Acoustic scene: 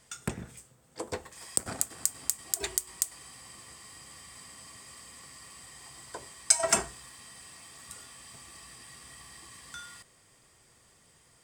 kitchen